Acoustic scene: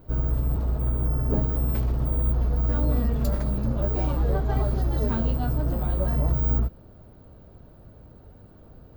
bus